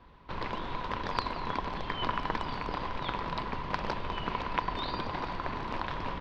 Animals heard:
Apapane, Iiwi, Warbling White-eye